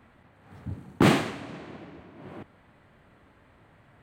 The sound of a distant shot being fired.